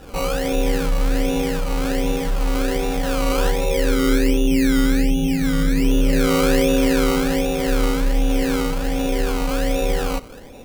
reverberated version of risedrone